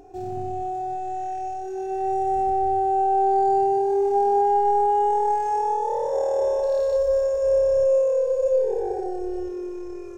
Processed Expressive Moan 1
A time-stretched version of the Expressive Moan in my Sled Dogs in Colorado sound pack. Recorded on a Zoom H2 and processed in Peak Pro 7.